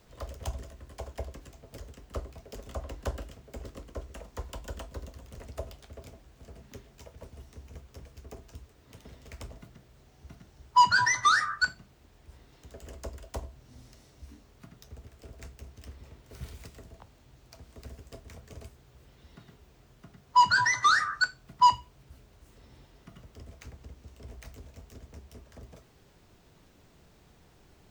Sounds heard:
keyboard typing, phone ringing